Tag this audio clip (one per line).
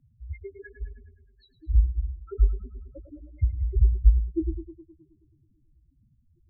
rocks
water
bump